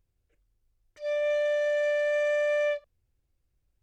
Part of the Good-sounds dataset of monophonic instrumental sounds.
instrument::piccolo
note::D
octave::5
midi note::62
good-sounds-id::8205